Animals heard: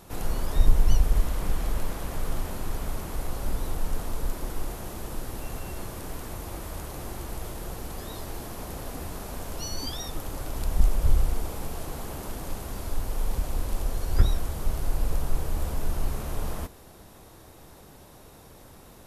Hawaii Amakihi